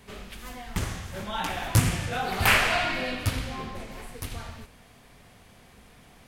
Volleyball Game
Game, Volleyball, Ball, noise, hit, being